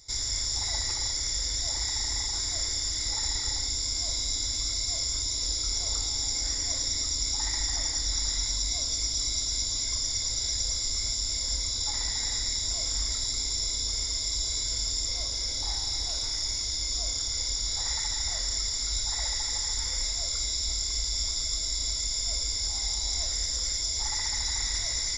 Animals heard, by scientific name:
Boana albopunctata, Physalaemus cuvieri